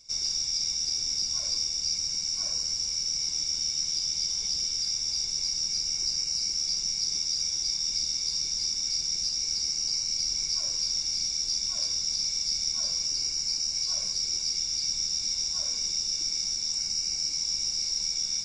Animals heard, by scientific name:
Dendropsophus cruzi, Physalaemus cuvieri